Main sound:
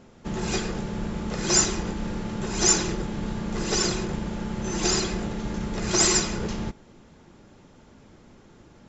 slide rail